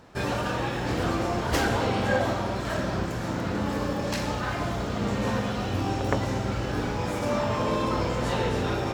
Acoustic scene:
cafe